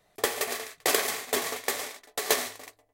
Rhythmic sounds of glass mancala pieces in their metal container.